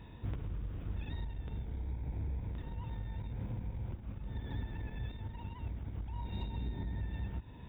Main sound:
mosquito